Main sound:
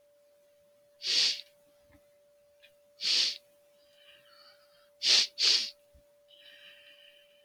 sniff